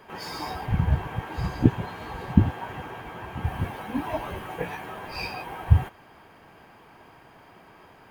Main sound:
sigh